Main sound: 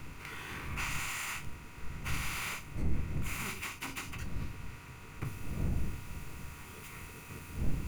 sniff